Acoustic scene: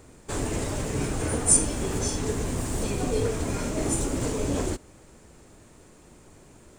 crowded indoor